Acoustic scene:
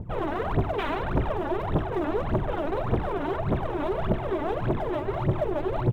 elevator